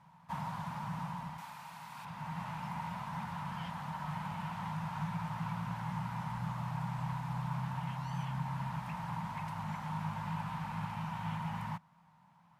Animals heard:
Gray-backed Camaroptera